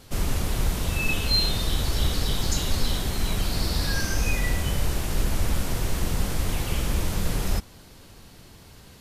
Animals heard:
Black-throated Blue Warbler, Hermit Thrush, Ovenbird, Red-eyed Vireo